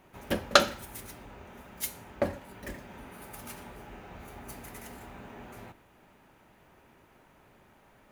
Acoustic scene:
kitchen